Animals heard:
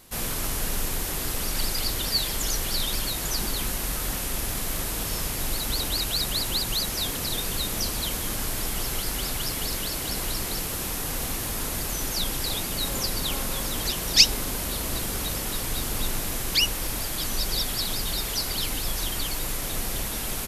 Hawaii Amakihi, House Finch, Yellow-fronted Canary